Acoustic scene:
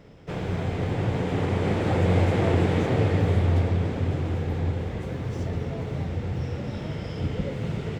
subway